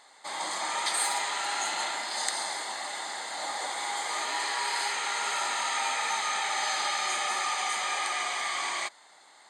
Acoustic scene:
subway